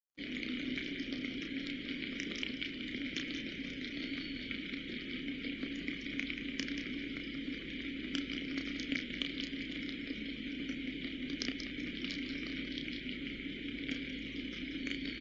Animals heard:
Black-throated Green Warbler